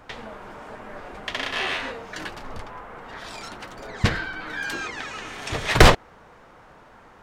creaking door
Sound of a screen door closing.